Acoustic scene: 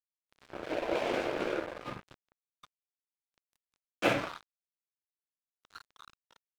elevator